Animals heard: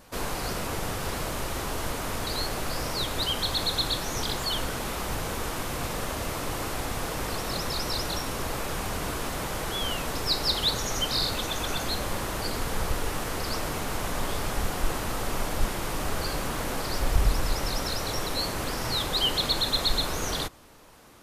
Dusky Flycatcher, Fox Sparrow, MacGillivray's Warbler